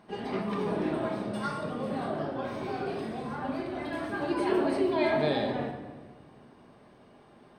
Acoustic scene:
restaurant